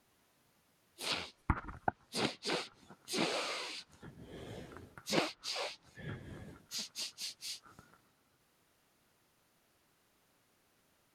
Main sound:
sniff